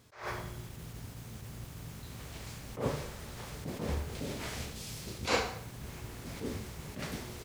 bath mic far
this impulse response was capture inside the 4th floor womens bathroom at the arts place using the zoom h2
space, convolution, reverb, impulse-response, bathroom